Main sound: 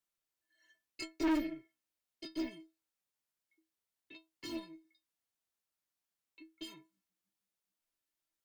throat clearing